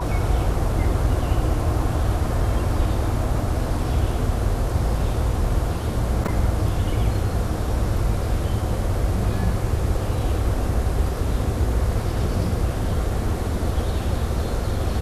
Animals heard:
Gray Catbird, unidentified bird